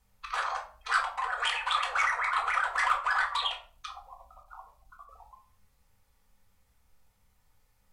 Sounds like a record scratch. Taken from about five minutes of noise, made by holding multiple buttons on a stereo's tape player.J'aime des cassettes de bande ! Refroidissez ainsi les bruits qui les font !
cassette, distorted, turntables